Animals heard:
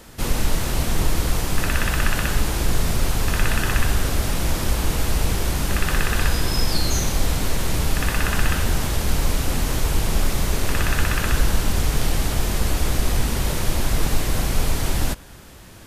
Black-throated Green Warbler, Downy Woodpecker